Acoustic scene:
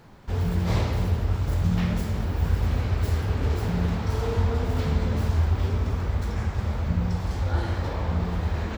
cafe